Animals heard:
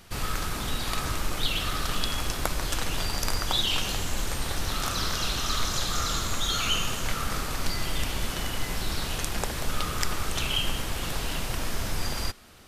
American Crow, Black-throated Green Warbler, Blackburnian Warbler, Hermit Thrush, Northern Parula, Ovenbird, Red-eyed Vireo